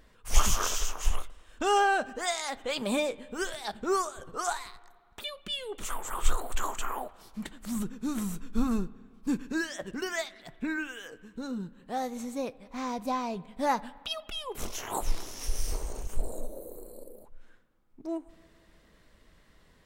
100% REAL war sounds, recorded on field !!!
Recorded on the field of war, truly harrowing. listener's discretion is advised.
battlefield, bleeding, blood, bullets, crying, death, dying, horror, monster, real, scary, scream, screaming, war